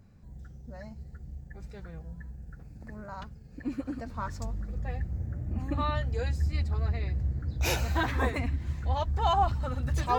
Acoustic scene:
car